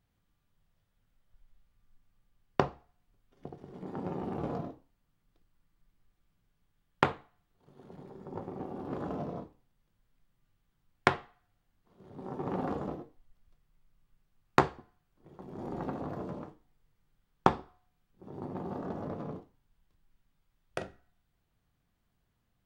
Glass On Bar
Sound of a pint glass sliding down a bar